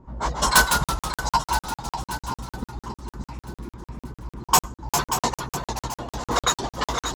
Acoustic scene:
kitchen